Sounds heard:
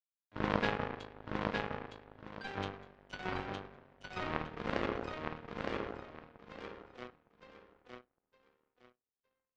piano, keyboard (musical), musical instrument, music